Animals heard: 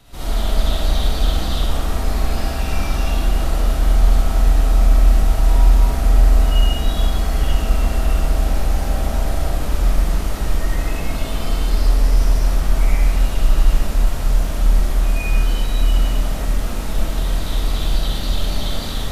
Hermit Thrush, Northern Parula, Ovenbird, Red-winged Blackbird